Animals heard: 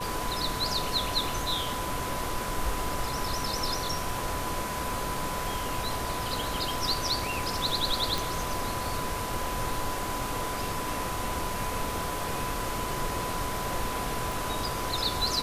Fox Sparrow, MacGillivray's Warbler, Red-breasted Nuthatch